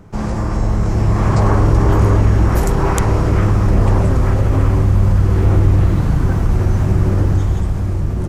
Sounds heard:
fixed-wing aircraft and airplane, aircraft, vehicle